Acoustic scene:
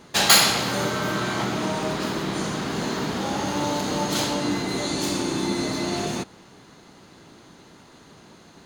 restaurant